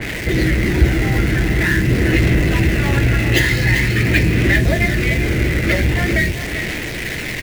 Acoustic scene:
subway